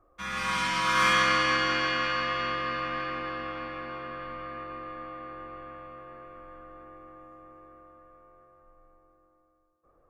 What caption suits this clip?
Bowed cymbal recorded with Rode NT 5 Mics in the Studio. Editing with REAPER.